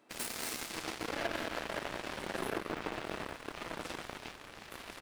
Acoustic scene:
subway station